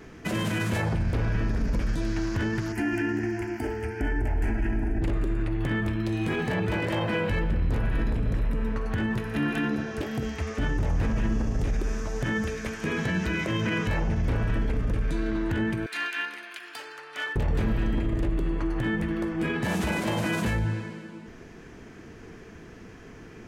waiting 57sec
exclusively done with logic pro.. main sounds used are violins N persian santoor to give that mid-east feel to it.
I named it waiting, coz i feel thats what its use for in a clip where you have a brief intersession ...pondering , contemplating or whatever....
MID-EAST, santoor, Style, violins